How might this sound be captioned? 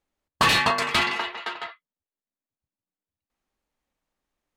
shovel drop on concrete
Sound of a shovel being dropped on a concrete driveway
concrete, drop, Shovel